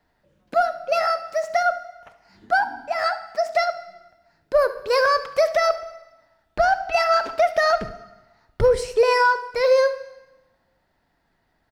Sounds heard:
singing, human voice